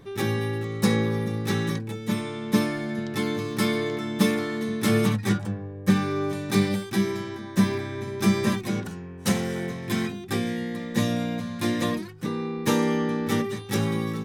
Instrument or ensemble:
acoustic guitar